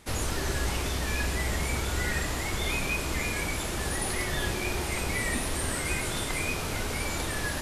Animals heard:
Yellow-backed Oriole